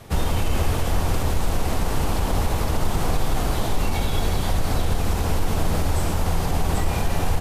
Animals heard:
Ovenbird, Wood Thrush